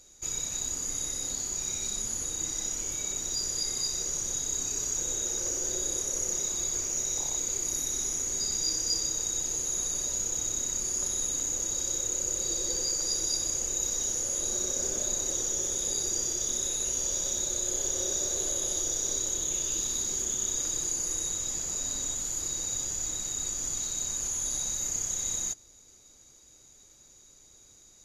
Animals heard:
Hauxwell's Thrush, unidentified bird